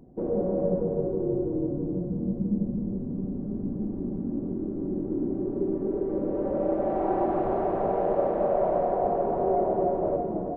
ELEMENTS WIND 02 Space-Storm
Sound created for the Earth+Wind+Fire+Water contest
This file as been generated with Crystal vsti
3 oscillator with 3 noise wave-form
it share the same amplitude curve
but the filter envelope it's kinda different
each osc was panned, delayed and filtered by lfo
via modulation matrix
The result is a kinda windy soundscape
it coul be in handy for illbient and scores mainly
beatmapped at 120 bpm, exactly 1 minute long